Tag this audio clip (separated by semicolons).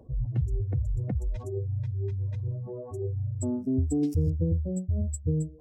122-bpm; beat; drum; drum-loop; improvised; loop; percussion; rhythm; rhytmic